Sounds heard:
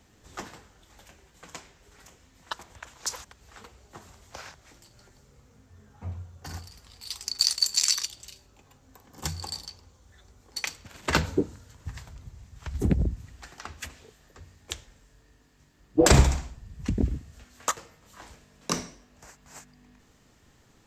door open close, footsteps, keychain